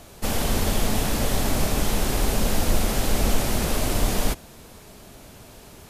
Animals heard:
Purple Finch